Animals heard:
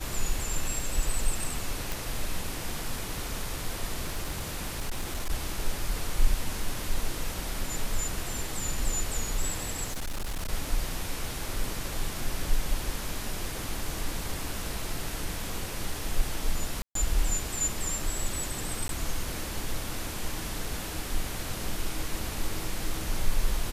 Red-breasted Nuthatch, Yellow-rumped Warbler